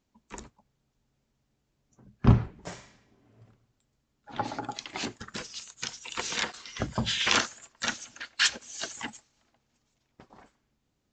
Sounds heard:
keyboard typing, wardrobe drawer open close